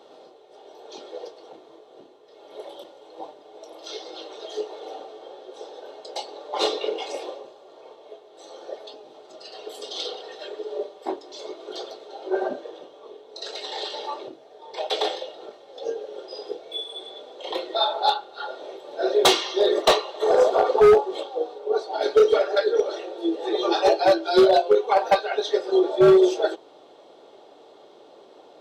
01 Installation Raval
Ambient sound of Carrer L'hospital in El Raval in the centre of Barcelona
catalunya, people, raval, barcelona, spain, el